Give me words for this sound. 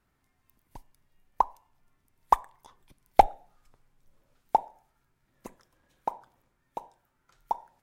pop! sound (mouth-made)
Just that sound you need when you make things suddenly appear on a video. Recorded with a RODE NT-USB